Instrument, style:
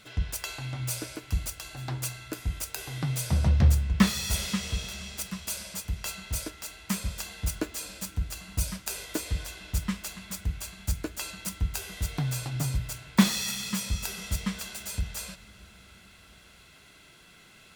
drum kit, afrocuban